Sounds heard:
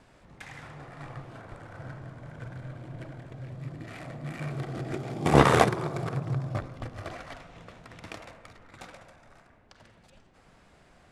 skateboard, vehicle